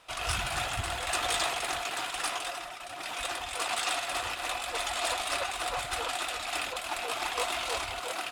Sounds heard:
engine